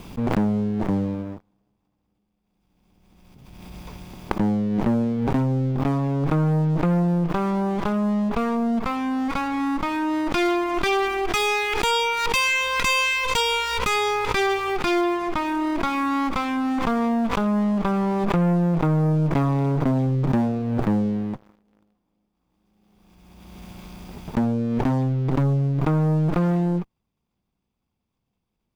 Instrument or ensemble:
electric guitar